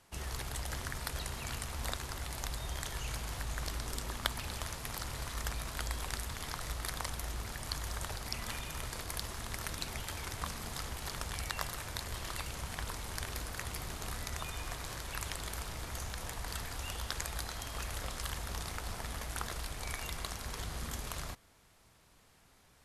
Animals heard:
Wood Thrush